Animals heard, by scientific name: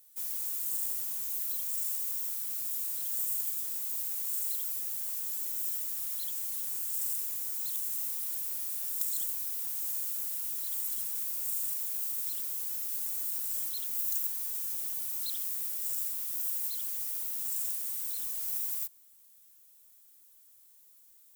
Pholidoptera femorata